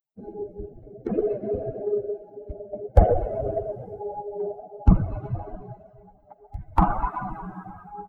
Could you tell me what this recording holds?
126 FX Flowd G#A#
A processed loop FX
psychedelic, noisy, dark, 126bpm, percussive, long, FX, reverb, slowly-meandering, processed